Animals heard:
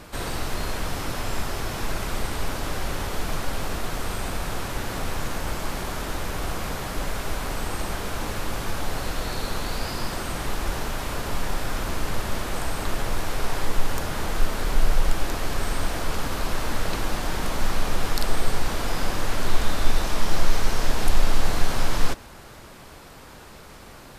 Black-throated Blue Warbler, Brown Creeper, Winter Wren